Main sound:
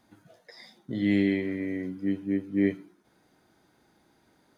cough